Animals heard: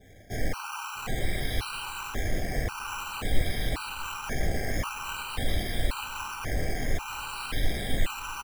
Unknown